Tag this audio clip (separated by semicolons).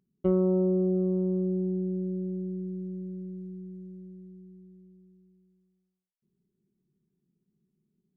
bass; electric; guitar; multisample